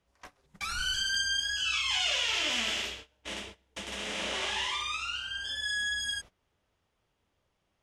squeaky (toilet) door. Olympus LS10 internals. Recorded in Centro Andaluz de Arte Contemporaneo, Seville (Spain)
field-recording, mystery, rusty